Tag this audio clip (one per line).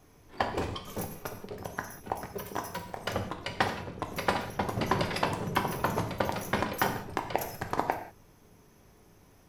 carriage
horse
wagon